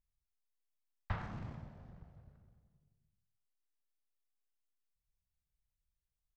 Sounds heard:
explosion